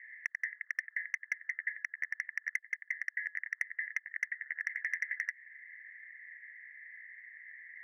Boolean Long 1
Electronic drum loop